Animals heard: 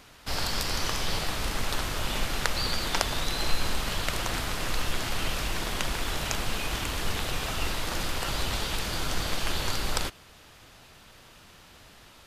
Eastern Wood pewee, Ovenbird